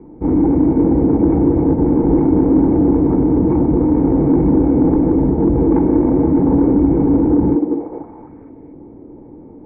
Bosch Dishwasher Sound - 3 Feet in Front
Just motor sounds of dishwasher running in kitchen with hard floor, and hard lid. Recorded with Zoom H4n built in mics.
bosch, dishwasher